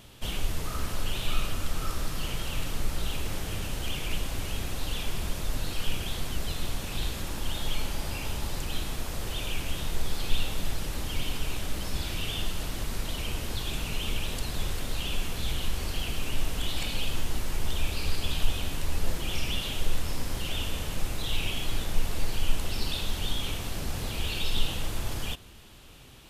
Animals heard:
American Crow, Eastern Wood pewee, Red-eyed Vireo